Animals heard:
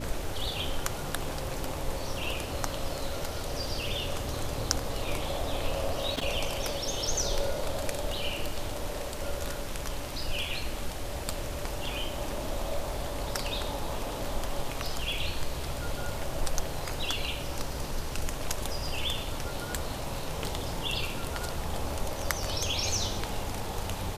Black-throated Blue Warbler, Blue Jay, Chestnut-sided Warbler, Red-eyed Vireo